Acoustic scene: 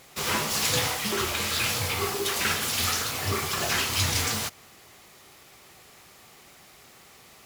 restroom